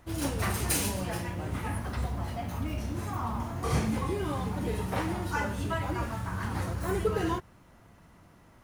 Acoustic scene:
restaurant